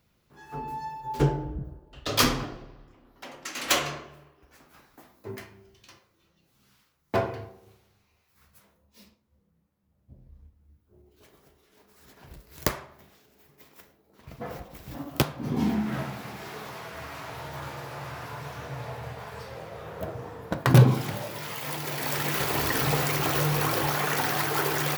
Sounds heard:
door open close, footsteps, running water, toilet flushing